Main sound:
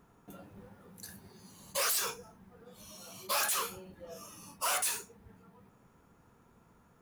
sneeze